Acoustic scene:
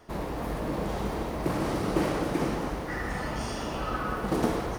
subway station